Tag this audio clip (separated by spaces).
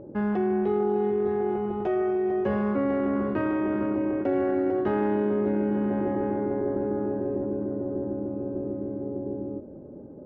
digital sample chords hit music melody video synth samples synthesizer 8-bit sounds loop drums game loops drum awesome